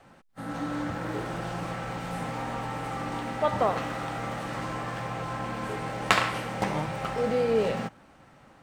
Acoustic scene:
cafe